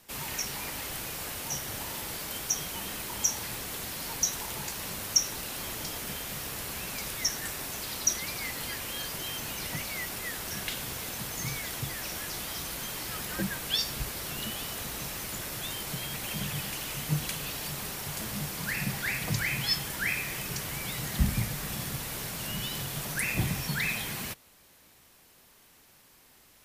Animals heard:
Mariqua Sunbird, Slate-colored Boubou